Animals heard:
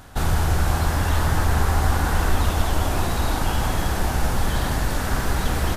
Black-capped Chickadee, Red-eyed Vireo